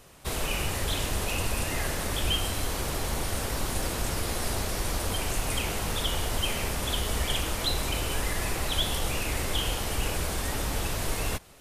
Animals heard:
Black-headed Grosbeak